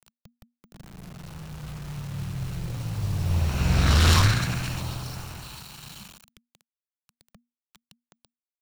Diesel Drive by #3 MZ000007
Ford F350 highly modified diesel engine with after-market turbo drives past, another pass
Recorded with Marantz PMD660 & Sennheiser e835 Mic